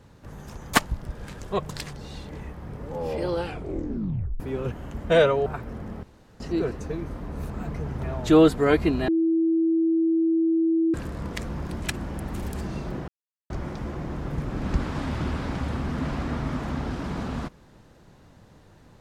pig head slides wet
field-recording, head, pig, road, skimming, wet